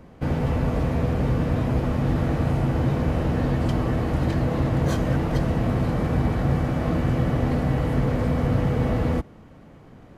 Commercial Aircraft In-Flight Instructions 2
Commercial aircraft flying from Tulsa to Phoenix. Having just reached 10,000 ft, the flight attendant announces in-flight instructions.
cabin, aircraft, flight